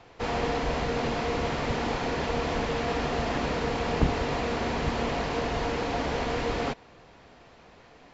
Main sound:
fan